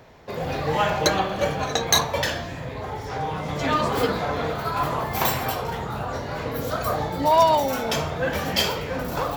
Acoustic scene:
restaurant